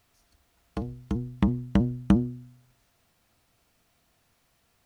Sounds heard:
musical instrument, music